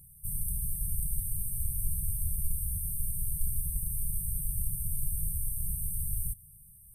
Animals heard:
Black-throated Green Warbler, Ovenbird, Scarlet Tanager